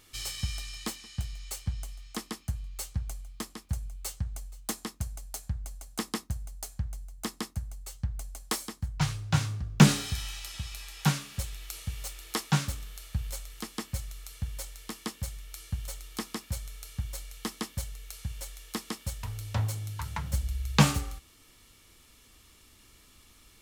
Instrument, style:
drum kit, afrobeat